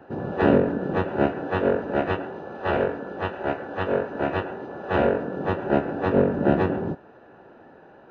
treadmill cut
Funny little phaseshifting loop generated from electronic artifacts
phaseshift, experimental, artefacts, repeating